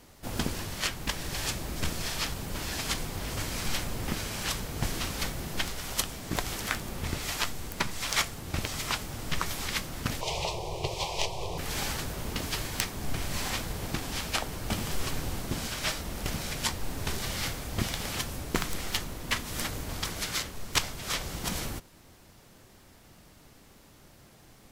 concrete 03a slippers walk
Walking on concrete: slippers. Recorded with a ZOOM H2 in a basement of a house, normalized with Audacity.
concrete, footstep, footsteps, slippers, steps, walk, walking